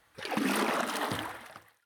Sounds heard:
splash and splatter, liquid